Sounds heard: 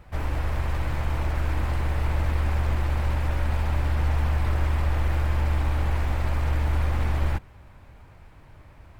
mechanical fan, mechanisms